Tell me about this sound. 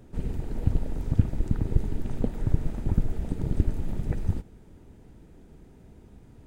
Lava Loop 3
A slowed down and heavily edited recording of a chemical boiling I recorded in my chemistry class. Sounds like a large reservoir of magma, so it be suitable in a volcano setting. Loops perfectly.
Recorded with a Zoom H4n Pro on 08/05/2019.
Edited in Audacity